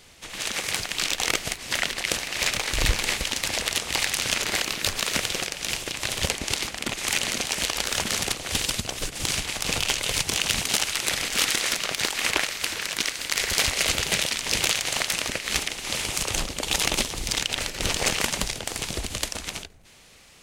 rustle.paper 1
recordings of various rustling sounds with a stereo Audio Technica 853A